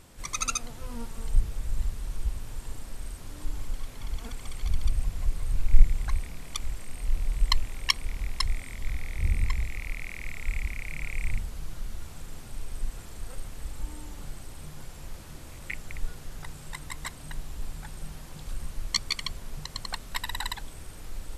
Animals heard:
Garganey, Long-toed Lapwing